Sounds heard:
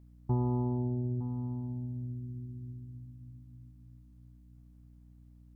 bowed string instrument, musical instrument, music